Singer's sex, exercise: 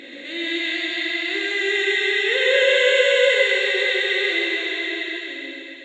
female, arpeggios